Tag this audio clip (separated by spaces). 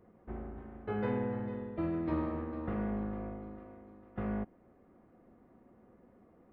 crushed digital dirty synth bit